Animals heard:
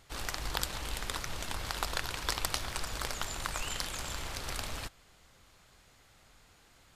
Blackburnian Warbler, Great Crested Flycatcher